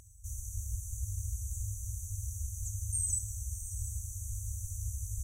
Birds and wind
Wind and birds singing, some cars and people passing by in the distance.